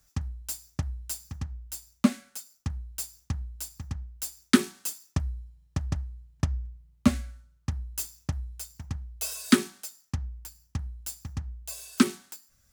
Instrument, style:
drum kit, funk